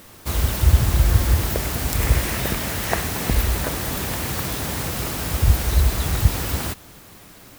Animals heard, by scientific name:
Cicadetta cantilatrix